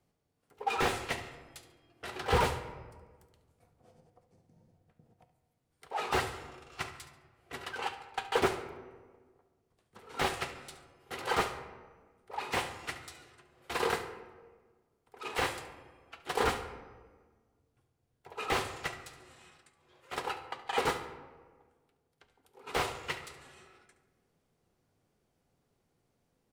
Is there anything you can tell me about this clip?
Old Electric Stove, Oven Door Open and Close, Slight Distance
Sounds recorded from an old electric stove, metal hinges, door and switches.
household, sound-effect, oven, door, stove, kitchen, fx, house, cooking, cook, sfx, metal, switch